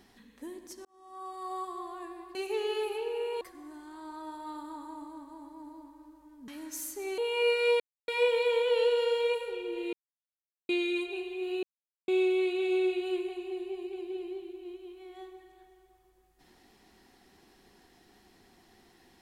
Female vocal (test)
Short recording of me, singing a line while I test out Ardour and play around with the (terrible) built-in effects on my Edirol UA4FX.
Mic used: C3 Behringer
Program: Ardour (Linux)
Interface: Edirol UA4FX
reverb-madness, whimsical